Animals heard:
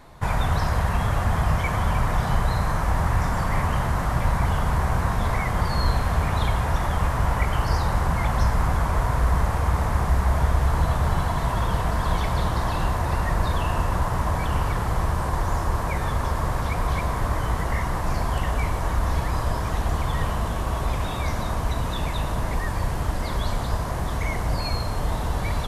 Gray Catbird, Veery